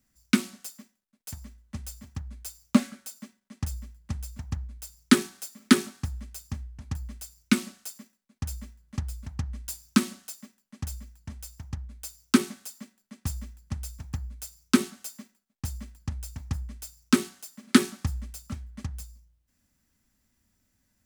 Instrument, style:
drum kit, hiphop